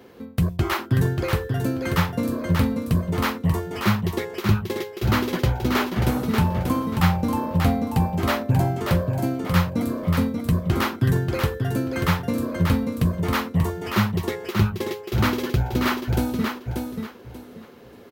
goofy chip tune, some mario paint sounds
beat, cheesy, chill, chip, chiptune, happy, loop, midi, silly, vgm, video-game